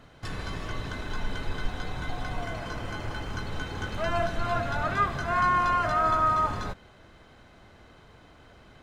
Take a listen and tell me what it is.
Panelaço Fora Bolsonaro no centro de Belo Horizonte 29/03/20
Against Bolsonaro, people bang pans and scream at the windows of their apartments at night in downtown Belo Horizonte.
13th Day of protests in face of the crisis triggered by the Brazilian president after his actions while COVID-19 spreads across the country.
Recorded on a Zoom H5 Recorder.
antifa, corona, covid19, fora-bolsonaro, pans, protest